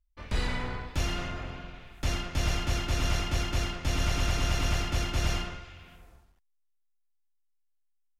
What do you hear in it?
Shock (Funny Version)
Dramatic Orchestra Hit but with added notes at the end for comedic effect.
video-game, strange, shocked, effects, orchestra, cartoon, comedy, scared, sfx, animation, drama, surprised, film